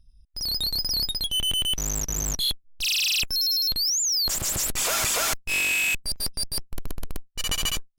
All the sounds from a circuit bent toy, high pitch
bending, circuit